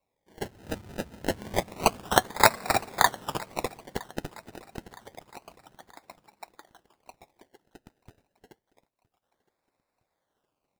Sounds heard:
livestock and farm animals and working animals, animal